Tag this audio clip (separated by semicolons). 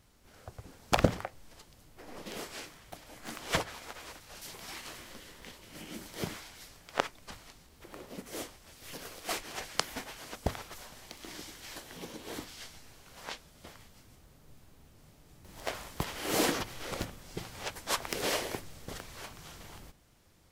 footsteps; footstep; steps